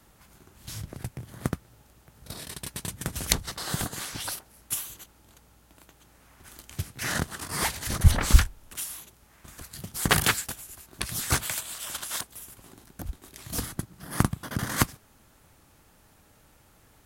Flipping Through A Book
flipping through a novel
recorded with a zoom mic
book, flip, reading, turn